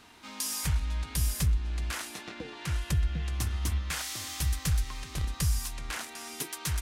Chill Liquid Trap Loop
Chill Trap-ish loop.
bass, beat, calm, chill, drum, drums, key-of-C, liquid, loop, loops, music, relaxed, rhythm, song, trap